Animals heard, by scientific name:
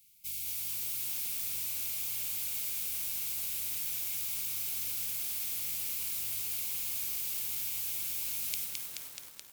Poecilimon zimmeri